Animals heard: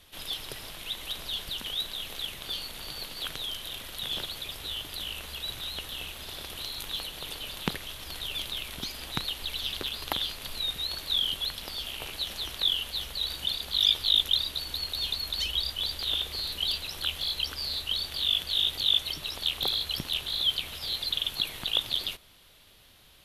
Eurasian Skylark